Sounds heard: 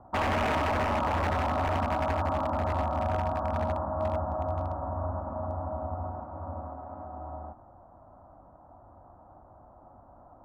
gong, percussion, musical instrument, music